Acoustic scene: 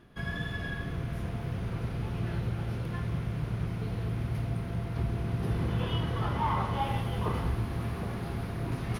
subway